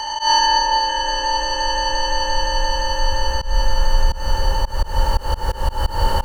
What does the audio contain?
Toy records#03-D3-03
Complete Toy Piano samples. File name gives info: Toy records#02(<-number for filing)-C3(<-place on notes)-01(<-velocity 1-3...sometimes 4).
studio, instrument, instruments, sample, toy, toypiano, toys